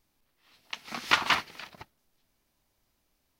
Big Paper
Recorded while flipping a big old blue print
Blue-print, Book, Flip, Page, Sheet